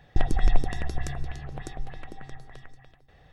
KILAVUZ Berivan 2014 2015 under water sound
This second sound is a recorded sound of a bike chain, I modified it using some effects :
1-Normalize
2-Wahwah effect with
-frequency = 3.3 Hz
-start phase = 0
-depth = 70%
-resonance = 2.5
-wah frequency shift = 30%
3-Melt closing
The final sound gives an impression of a sound under water.